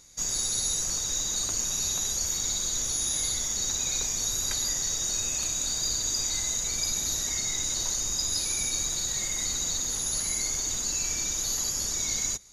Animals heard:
Hauxwell's Thrush